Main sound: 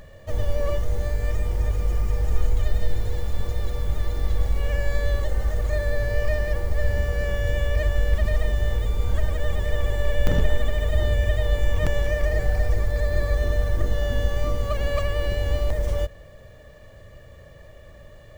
mosquito